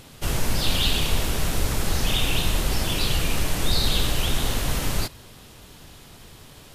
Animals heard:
Eastern Wood pewee, Red-eyed Vireo